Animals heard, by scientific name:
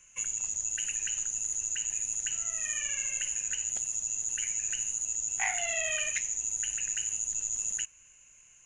Leptodactylus podicipinus, Physalaemus albonotatus